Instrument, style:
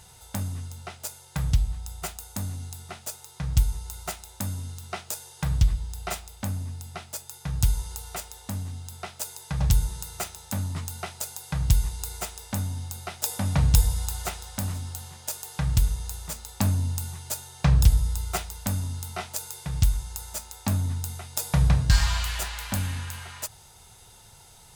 drum kit, latin